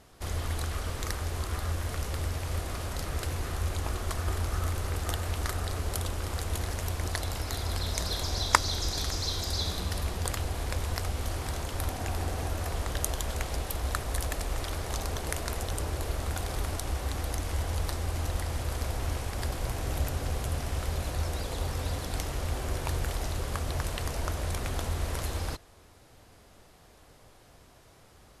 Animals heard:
Ovenbird